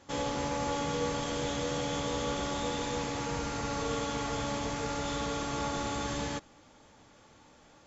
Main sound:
fan